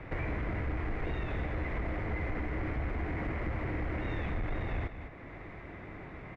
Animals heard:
Blue Jay